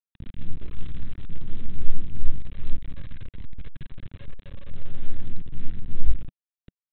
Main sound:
mosquito